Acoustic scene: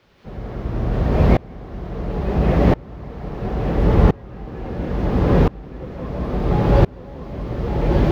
subway